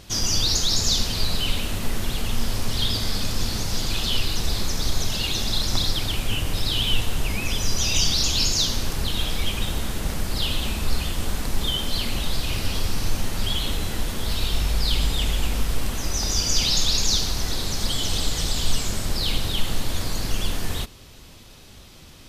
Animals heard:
Black-and-white Warbler, Black-capped Chickadee, Black-throated Blue Warbler, Chestnut-sided Warbler, Mourning Warbler, Ovenbird, Red-eyed Vireo